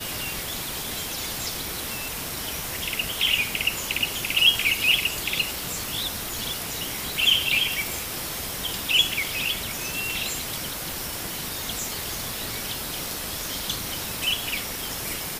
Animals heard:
Blue-naped Mousebird, Common Bulbul, Yellow-breasted Apalis